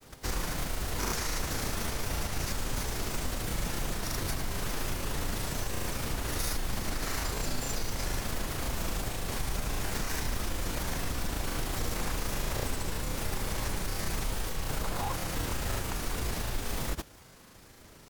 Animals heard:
Black-throated Green Warbler, Canada Warbler